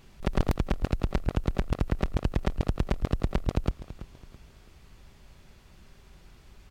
click of a needle on an old record (different yet again)
click, detritus, field-recording, glitch, hiss, turntable, vinyl